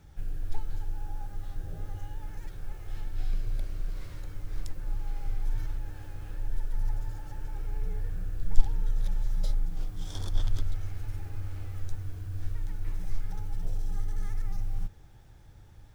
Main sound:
mosquito